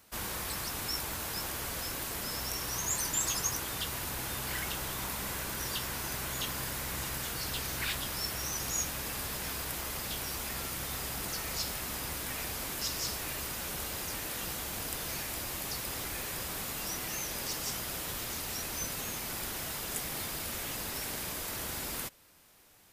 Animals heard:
Mariqua Sunbird